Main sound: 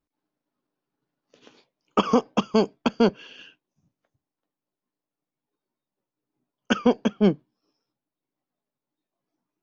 cough